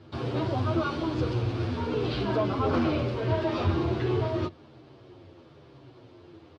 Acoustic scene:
restaurant